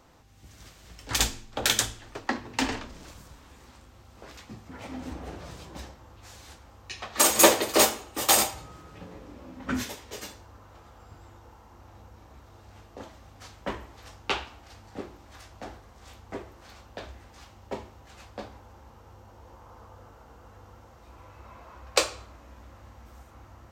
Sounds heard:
cutlery dishes, footsteps, light switch, wardrobe drawer open close, window open close